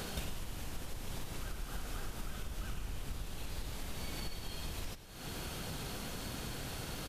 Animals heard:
American Crow, Black-throated Green Warbler, Hermit Thrush, Red-eyed Vireo